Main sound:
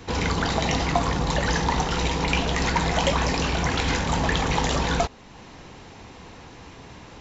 pump